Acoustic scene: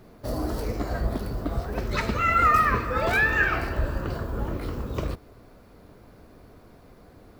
residential area